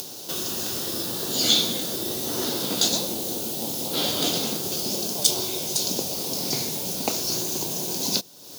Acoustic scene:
residential area